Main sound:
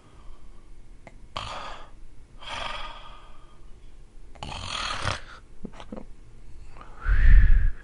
snoring